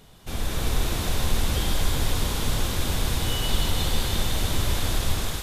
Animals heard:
Hermit Thrush, Red-eyed Vireo